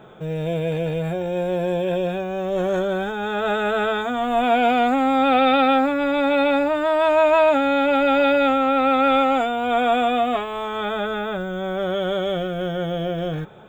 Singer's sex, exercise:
male, scales